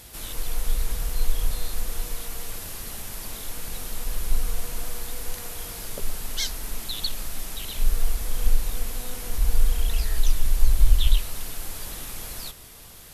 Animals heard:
Eurasian Skylark, Hawaii Amakihi